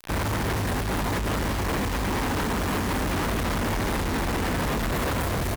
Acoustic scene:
street